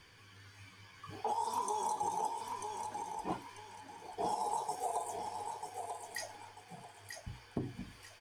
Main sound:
throat clearing